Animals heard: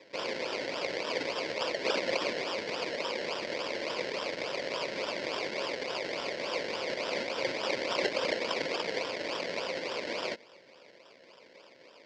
Golden-crowned Kinglet, Mountain Chickadee